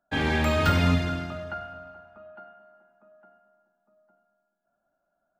Cheesy morning news tune
A short, crappy jingle I composed for a short film